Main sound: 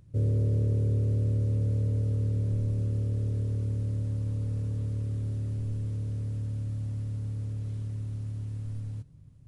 piano